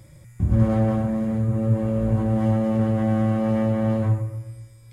high electric smooth - high electric smooth
Electric shaver, metal bar, bass string and metal tank.
Repeating, electric, engine, metal, metallic, motor, processing, shaver, tank